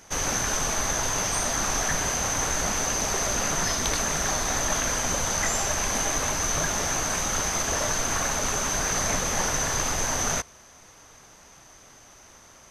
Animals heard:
Buff-throated Saltator